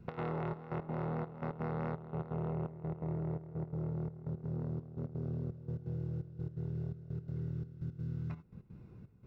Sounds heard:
guitar, plucked string instrument, musical instrument, music